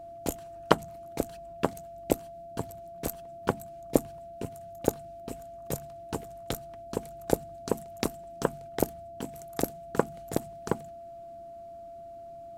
Nome da fonte sonora: andando de bota .
Efeito sonoro gravado nos estúdios de áudio da Universidade Anhembi Morumbi para a disciplina "Captação e Edição de áudio" do cruso de Rádio, Televisão e internet pelos estudantes:Cecília Costa Danielle Badeca Geovana Roman Tarcisio Clementino Victor Augusto.
Trabalho orientado pelo Prof. Felipe Merker Castellani.
bota, rtv, passos